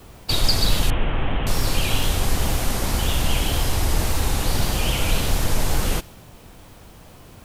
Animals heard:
Ovenbird, Red-eyed Vireo